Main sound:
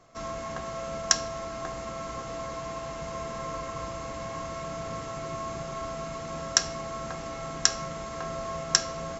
valve